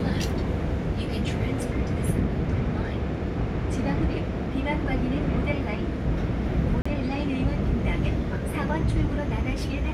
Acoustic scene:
subway